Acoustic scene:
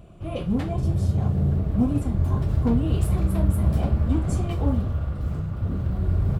bus